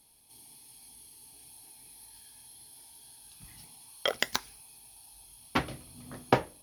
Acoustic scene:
kitchen